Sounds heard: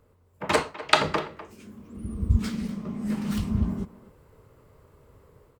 door open close, footsteps